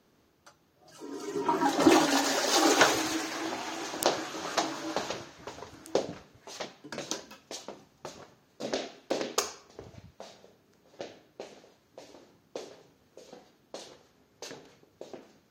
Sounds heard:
footsteps, light switch, toilet flushing